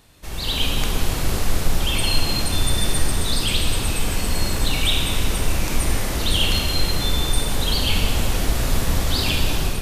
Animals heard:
Black-capped Chickadee, Eastern Chipmunk, Hermit Thrush, Red-eyed Vireo